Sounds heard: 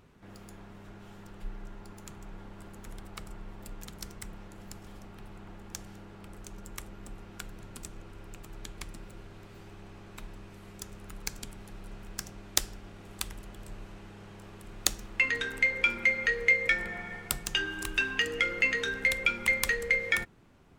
keyboard typing, microwave, phone ringing